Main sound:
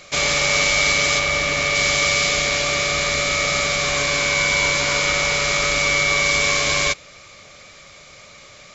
pump